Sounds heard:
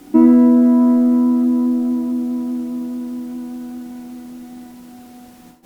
guitar, plucked string instrument, musical instrument, music